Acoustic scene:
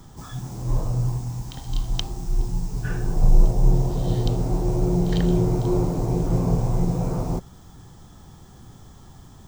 elevator